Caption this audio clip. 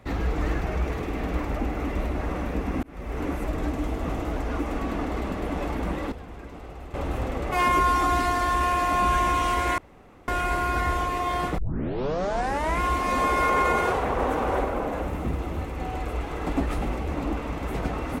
Took a train from Thailand to Malaysia, passing by bushes and train honks